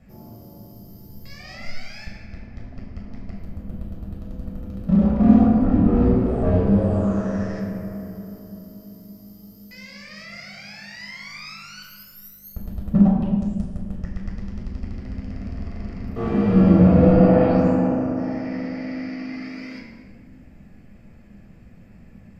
A drone patch on a doepfer system. The system gets gates and cv from a telephone pickup listening on the harddrive and fans on a macbook. I think everything passes through the A199 - Spring reverb module aswell.
a-199, doepfer, drone, pickup, telephone